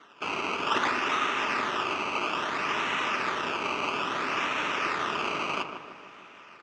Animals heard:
Mountain Chickadee